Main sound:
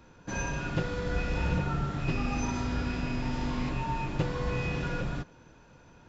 slide rail